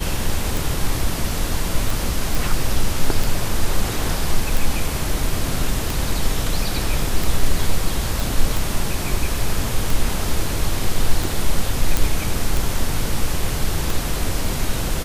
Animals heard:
American Robin, Common Yellowthroat, Ovenbird